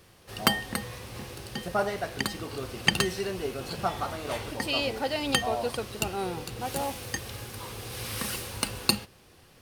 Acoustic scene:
restaurant